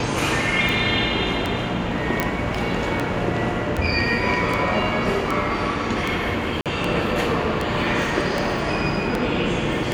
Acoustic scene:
subway station